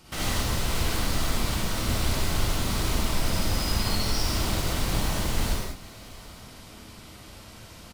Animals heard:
Black-throated Green Warbler